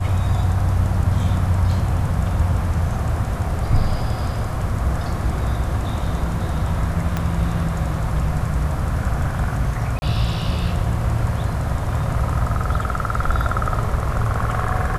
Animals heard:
Common Grackle, Red-winged Blackbird